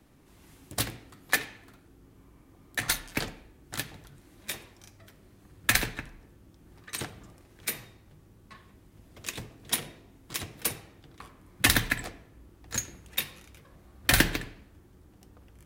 DOORHANDLE METAL
Door Open Close
Close, Door, Doorhandle, Metal, Open